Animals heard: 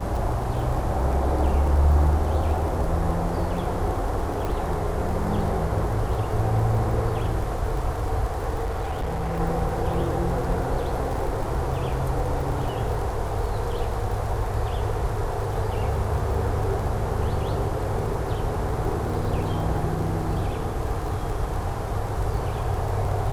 Red-eyed Vireo